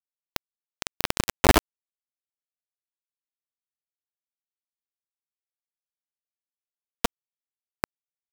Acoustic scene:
elevator